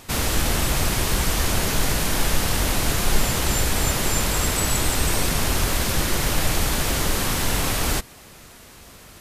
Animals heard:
Golden-crowned Kinglet